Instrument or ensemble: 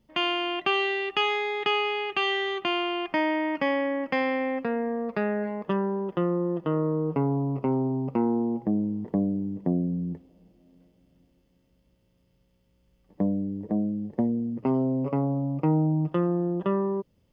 electric guitar